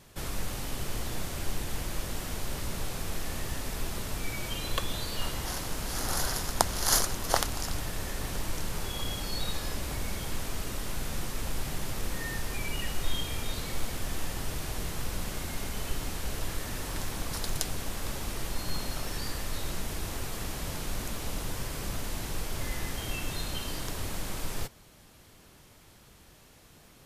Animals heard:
Hermit Thrush